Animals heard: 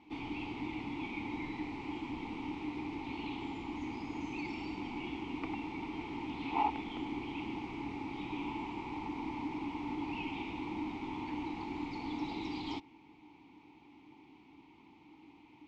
Brown Creeper, Eastern Wood pewee, Ovenbird, Red-eyed Vireo